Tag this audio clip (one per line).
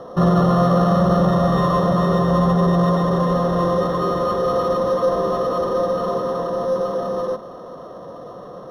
ambient
artificial
dreamy
drone
evolving
multisample
pad
smooth
soundscape